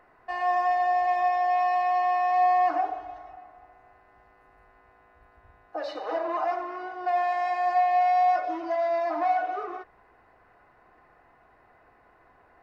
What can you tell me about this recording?
S033 Iman call to prayer Mono
Sound of an Iman call to prayer
Call-to-prayer, Bazaar, Muslim